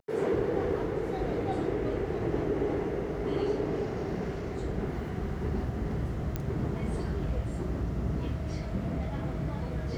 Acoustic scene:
subway